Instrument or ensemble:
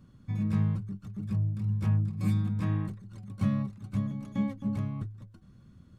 acoustic guitar